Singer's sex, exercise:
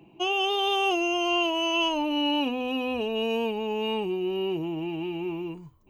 male, scales